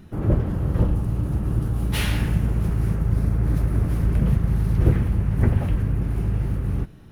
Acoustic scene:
bus